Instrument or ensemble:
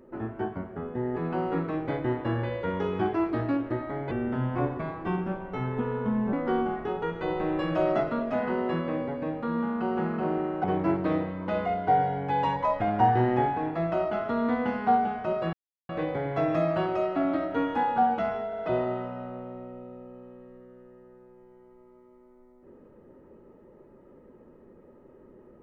solo piano